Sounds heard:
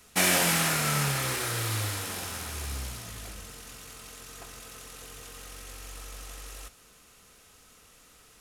car, vehicle, motor vehicle (road)